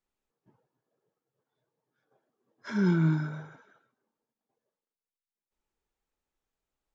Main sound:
sigh